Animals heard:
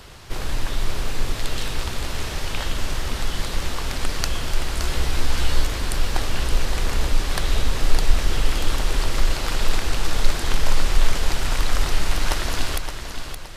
Red-eyed Vireo